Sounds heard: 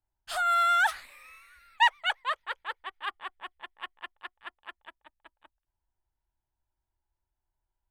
laughter, human voice